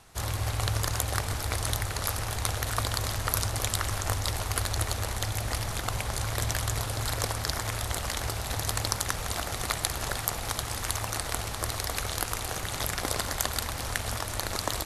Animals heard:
Canada Goose